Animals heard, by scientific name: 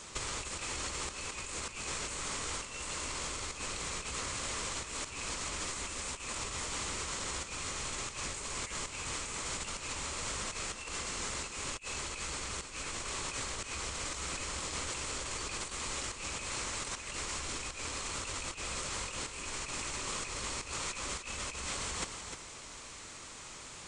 Sphaenorhynchus surdus